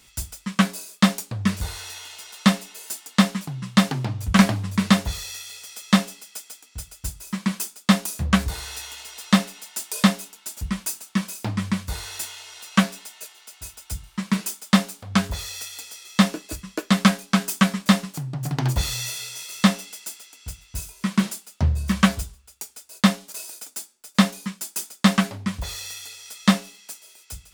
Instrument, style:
drum kit, rock